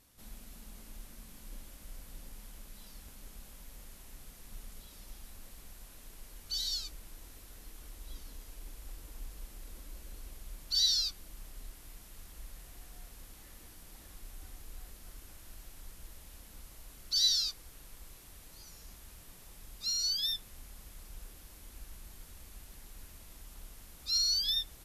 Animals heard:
Erckel's Francolin, Hawaii Amakihi